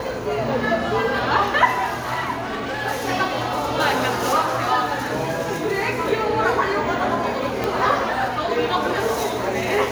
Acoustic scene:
crowded indoor